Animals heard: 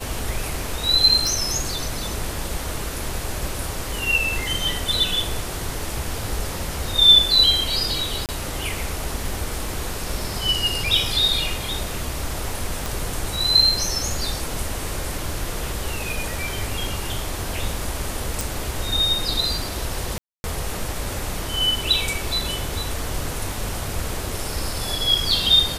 Hermit Thrush, Orange-crowned Warbler